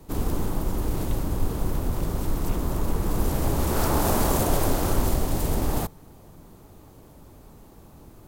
wind medium blustery whips through grass stalks
blustery, grass, medium, stalks, through, whips, wind